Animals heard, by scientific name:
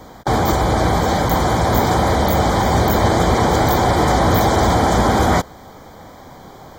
Phaneroptera nana